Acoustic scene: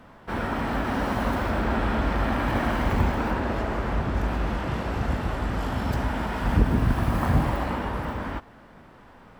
street